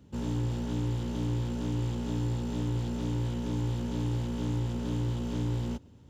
fridge demon pulsating compressor click on with false starts close +roomtone with low-level fridge
click, close, compressor, demon, false, fridge, pulsating, room, starts, tone